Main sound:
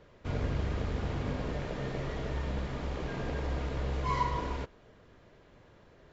fan